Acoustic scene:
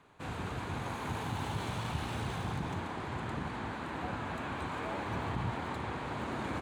street